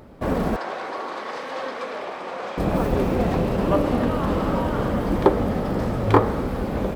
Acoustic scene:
subway station